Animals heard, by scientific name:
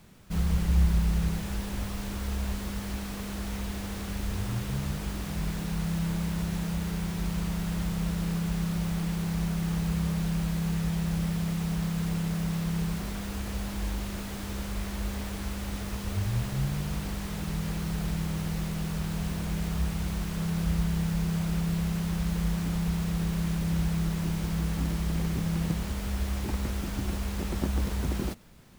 Chorthippus vagans